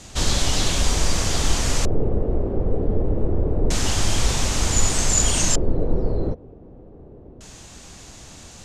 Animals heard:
Black-throated Blue Warbler, Blackburnian Warbler, Ovenbird, Red-eyed Vireo